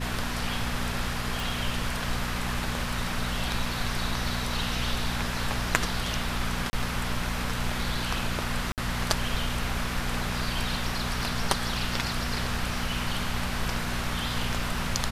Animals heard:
Ovenbird, Red-eyed Vireo